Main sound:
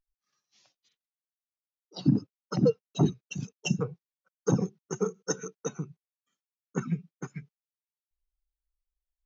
cough